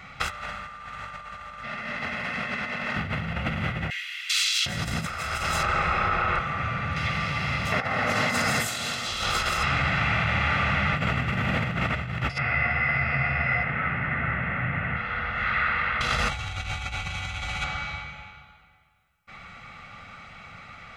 Danskanaal (Geluid)
A sequence of machine and ambiance noises of a chemical factory.
Gent, industry, industrial, factory, noise, machine, mechanical, rhythm, machinery